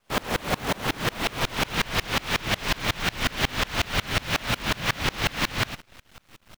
water waterfall large heavy int gushing water treatment plant1
gushing, heavy, int, large, plant, treatment, water, waterfall